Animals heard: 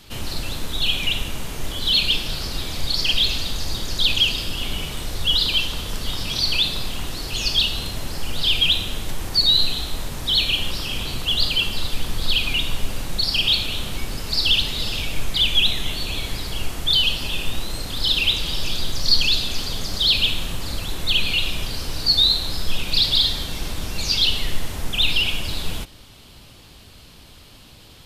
Eastern Wood pewee, Ovenbird, Red-eyed Vireo